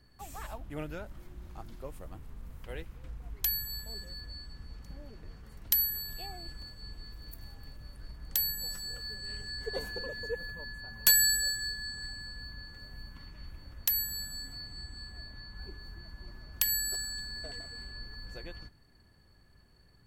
Student dinging their bike bell on request
bicycle, bike, field-recording, outside, bell, ring, ding, cycle